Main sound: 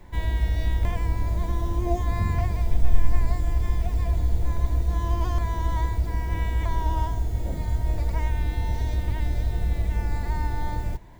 mosquito